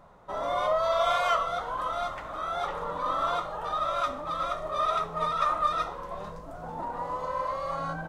KE4966QX
farm, chicken